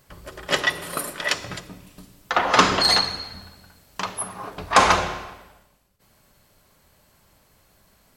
Cellule intérieur
Inside a prison cell when the door is closing
cell, closing, door, inside, prison